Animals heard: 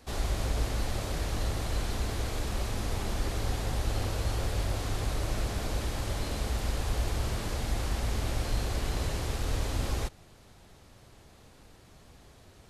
American Goldfinch